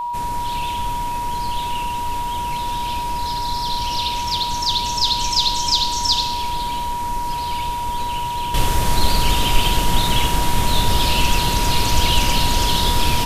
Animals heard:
Mourning Warbler, Ovenbird, Red-eyed Vireo